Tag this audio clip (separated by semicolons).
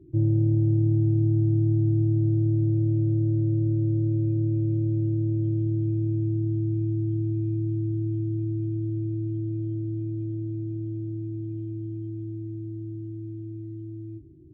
chords; distorted; distorted-guitar; distortion; guitar; guitar-chords; rhythm; rhythm-guitar